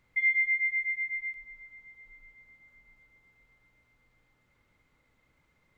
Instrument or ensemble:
tubular glockenspiel